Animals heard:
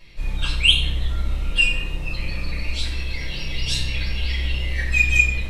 Hawaii Amakihi, Iiwi, Red-billed Leiothrix